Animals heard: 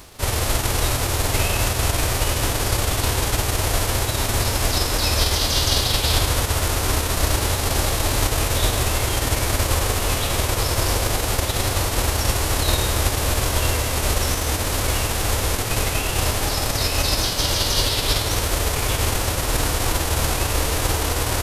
Gray Catbird, Great Crested Flycatcher, Northern Waterthrush